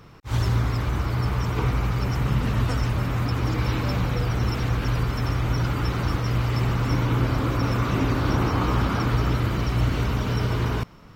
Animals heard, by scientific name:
Ornebius kanetataki